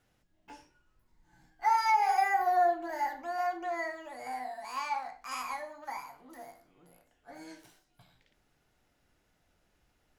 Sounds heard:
speech, human voice